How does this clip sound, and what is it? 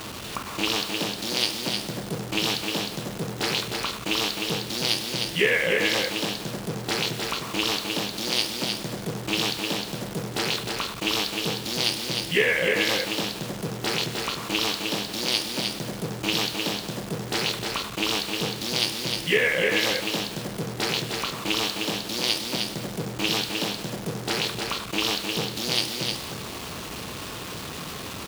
138-fart fart yeah
A fart + some farts loop 138 bpm..
farts, funny